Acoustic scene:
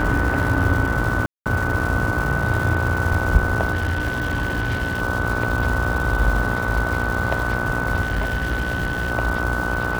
street